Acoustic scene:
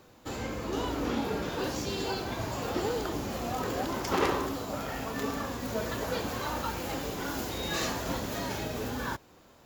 restaurant